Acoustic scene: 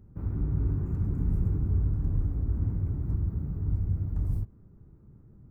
car